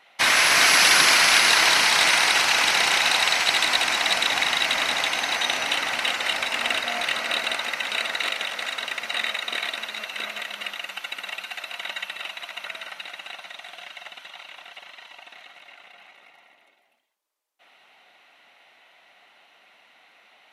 Fein angle grinder 230mm (electric) turned on, running freely and slowing down.